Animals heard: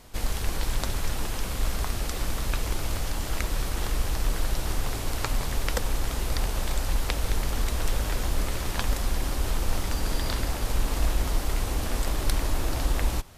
Black-throated Green Warbler